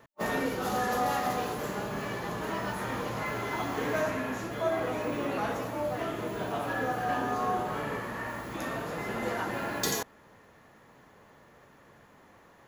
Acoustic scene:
cafe